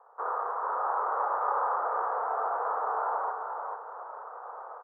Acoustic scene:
street